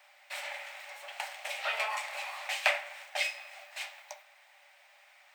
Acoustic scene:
elevator